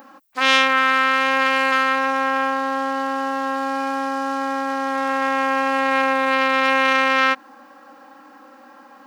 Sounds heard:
trumpet, brass instrument, musical instrument, music